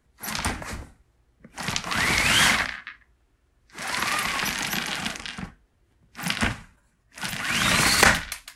Roller Shade various
Ikea roller shade being pulled down at various lengths and then quickly rolling up. Mono.